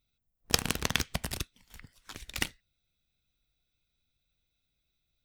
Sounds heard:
domestic sounds and home sounds